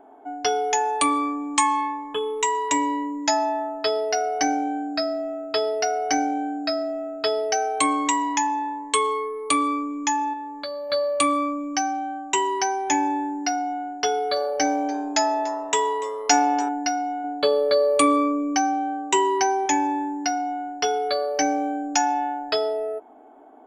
Music Box Playing Berceuse - J Brahms
antique, box, classical, hand-operated, historical, instrumental, jingle, mechanical, mechanical-instrument, mechanism, melancholic, melancholy, metallic, music, musical, musical-box, music-box, musicbox, old, sound-museum, wind-up